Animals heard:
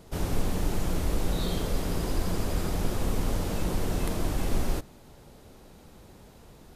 Blue-headed Vireo, Dark-eyed Junco